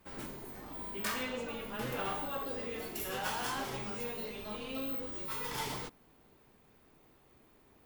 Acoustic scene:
cafe